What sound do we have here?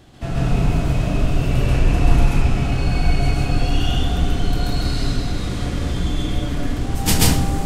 Subway train ride. Car interior.
subway, train